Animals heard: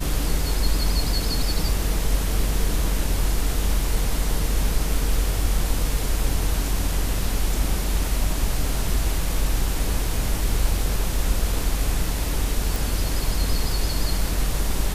Yellow-rumped Warbler